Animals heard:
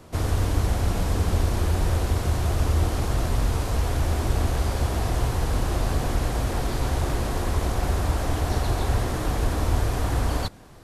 American Goldfinch